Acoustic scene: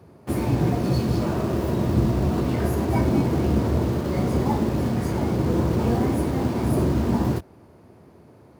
subway